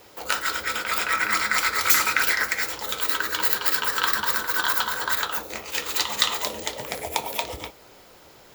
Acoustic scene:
restroom